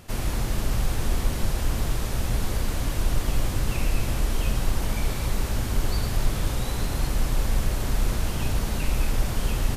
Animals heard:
American Robin, Eastern Wood pewee